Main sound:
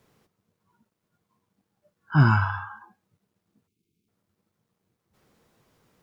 sigh